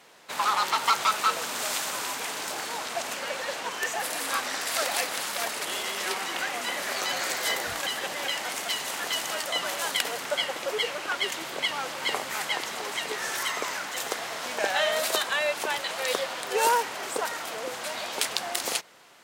Birds in the park 3
Birds in a park recorded on Zoom H4
Ambiance, Birds, City, Countryside, Ducks, Movie, outside, Park, Passing, People, Public